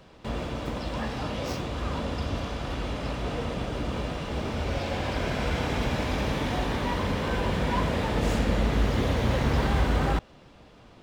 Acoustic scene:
residential area